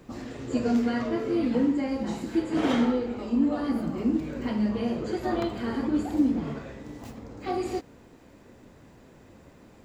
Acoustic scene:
cafe